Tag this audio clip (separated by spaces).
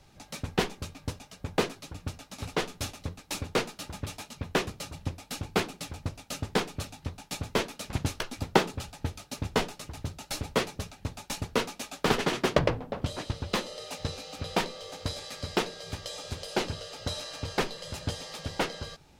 ace bournemouth download drum free funk jazz london manikin producer robot samples shark space time